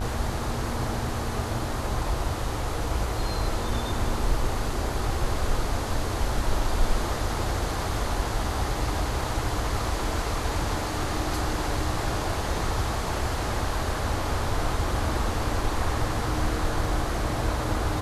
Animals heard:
Black-capped Chickadee